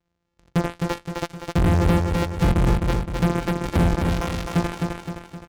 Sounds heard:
drum kit, percussion, musical instrument, music